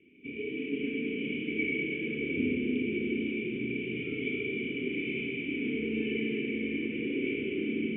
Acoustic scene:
cafe